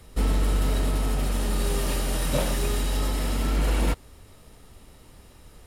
Lumen auraus, traktori, lumitraktori / A small tractor, snowplough, ploughing snow in the street and a yard, shovel rattling, recorded from the third floor
Pientraktorilla aurataan lunta lähiön kadulta ja kerrostalon pihalta. Kauhan kolinaa ja vinkumista välillä. Äänitetty 3. kerroksen ikkunasta.
Paikka/Place: Suomi / Finland / Helsinki, Pikku-Huopalahti
Aika/Date: 04.02.2004
Aura, Aurata, Clear-the-snow, Field-Recording, Finland, Finnish-Broadcasting-Company, Hanki, Kolista, Lumi, Pientraktori, Plough, Snow, Soundfx, Suomi, Talvi, Tehosteet, Winter, Yle, Yleisradio